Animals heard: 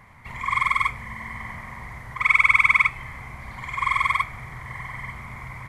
American Robin